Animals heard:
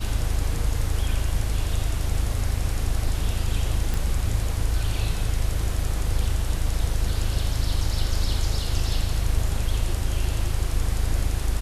Ovenbird, Red-eyed Vireo